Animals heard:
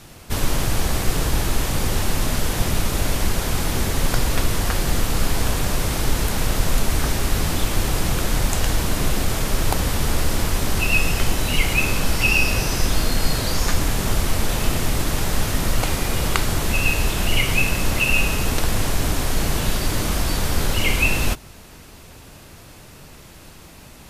American Robin, Black-throated Green Warbler